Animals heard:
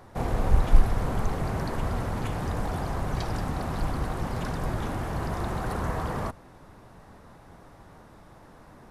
Common Grackle